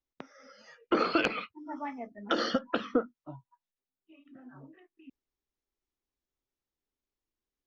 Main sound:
cough